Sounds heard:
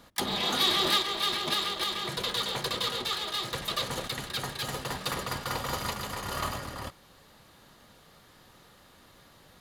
engine